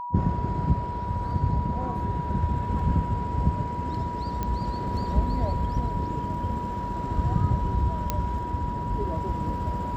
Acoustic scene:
street